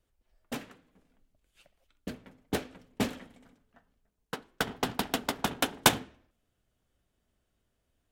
Mlácení do skříně
Sound, which you can hear, when somebody has got problems with PC
cage, PC, Rage, sounds